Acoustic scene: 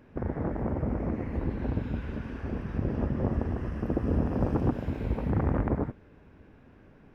street